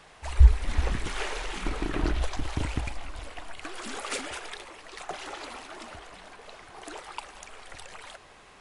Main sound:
waves